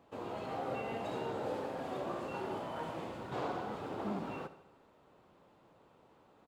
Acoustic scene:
crowded indoor